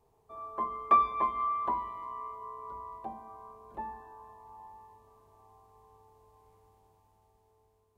Short Piano Intro 3
Short simple Piano intro for various use in movies and games. You can find more like these in my pack "Piano Intros"
;) Thank you!
audacity, cinematic, recording, Beautiful, dramatic, movie, Keys, Background, Tascam-DR40, Ambiance, Short-film, Piano, game, film, Field-recorder, music, Tascam